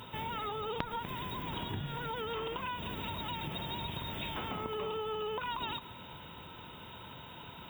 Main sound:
mosquito